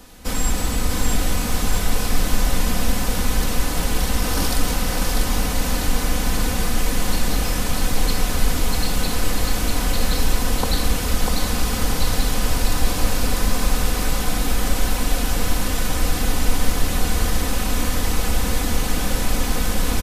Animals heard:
Golden-crowned Kinglet, Red Crossbill, Red Squirrel